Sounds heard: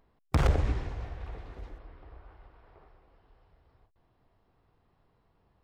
explosion